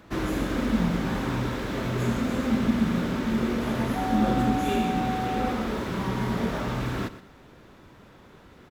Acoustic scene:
cafe